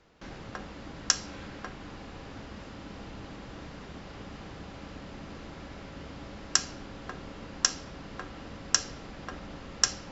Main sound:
valve